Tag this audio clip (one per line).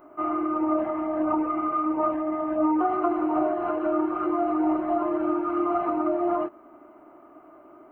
Synth
Logic
Sculpture